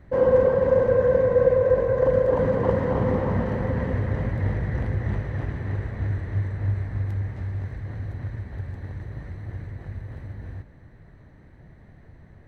Sounds that I recorded from machines such as tyre alignments, hydraulic presses, drill presses, air compressors etc. I then processed them in ProTools with time-compression-expansion, reverberation, delays & other flavours. I think I was really into David Lynch films in 2007 when I made these...